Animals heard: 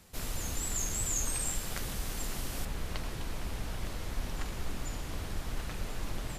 Black-and-white Warbler, Brown Creeper